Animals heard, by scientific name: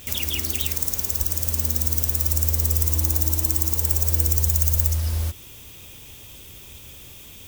Omocestus rufipes